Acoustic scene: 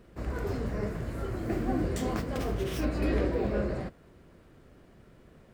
subway station